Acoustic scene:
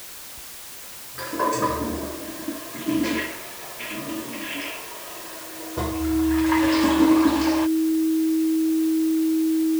restroom